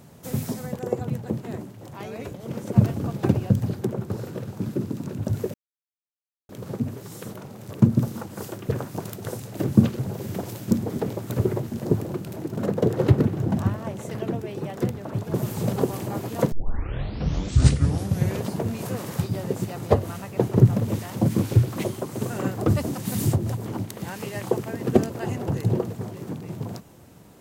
20070821.boat.ice.floats.02
icefloats strike the boat, some voices in background. Motor noise increases near the end of the sample. See the scenery here:
field-recording, flickr, ice-floats, motorboat, voices